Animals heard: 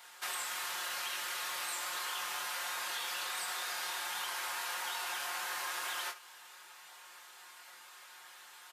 Ovenbird, Red-eyed Vireo